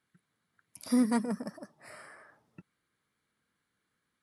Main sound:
laughter